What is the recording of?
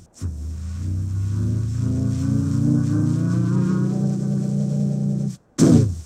RailGun - Single
Alien, alien-sound-effects, Future, Futuristic, Gun, Machine, Sci-Fi, Space, Weapon